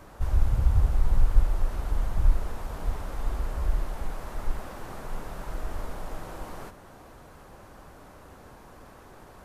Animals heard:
Golden-crowned Kinglet